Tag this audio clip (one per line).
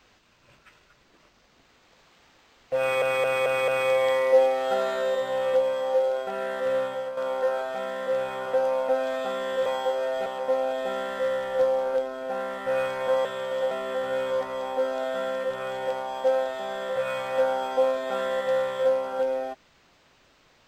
atmosphere
c
eastern
indian
raga
tambura
tanpura